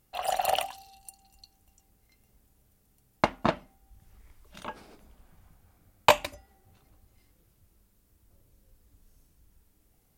wine/water pouring into a glass
bottle, glass, wine